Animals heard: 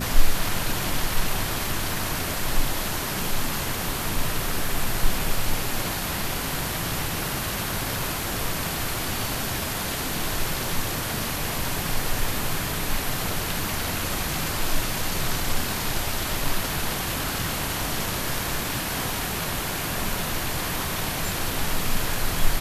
White-crowned Sparrow, unidentified bird